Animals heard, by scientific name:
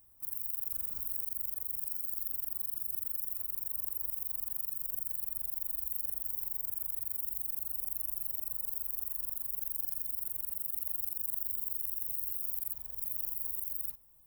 Bicolorana bicolor